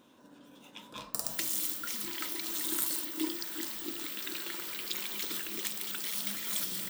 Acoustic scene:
restroom